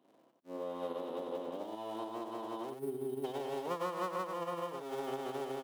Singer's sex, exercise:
female, arpeggios